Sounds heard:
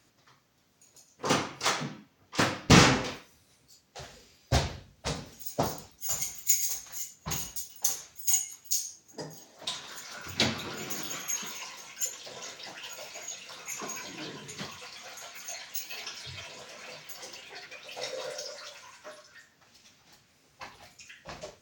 door open close, footsteps, keychain, running water